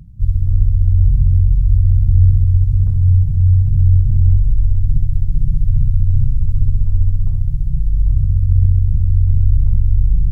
sh Star Engine 1
Developed for use as background sound/ambience for science fiction interiors. M-Audio Venom synthesizer. Low-level roar with powerful hum, changing slowly over time. Meant to evoke the sense of a starship engine room or a room full of other powerful equipment.
ambiance, futuristic, machine, M-Audio-Venom, science-fiction, synthesized